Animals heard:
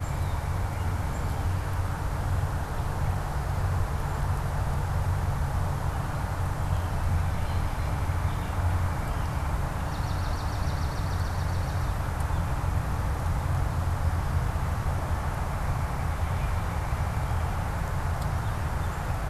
Black-capped Chickadee, Swamp Sparrow